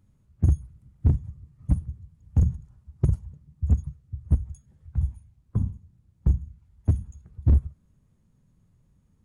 Godwalking [MEDIUM]
Atmosphere, Halloween, Horror, Scary, Terror